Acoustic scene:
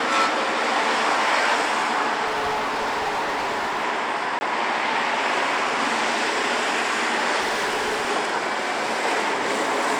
street